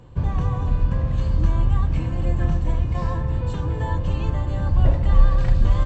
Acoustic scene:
car